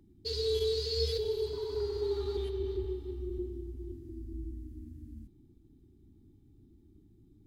alien soundscape/ multisamples
alien, space-ships, sf